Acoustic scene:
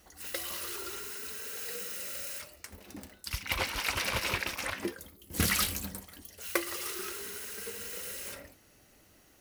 kitchen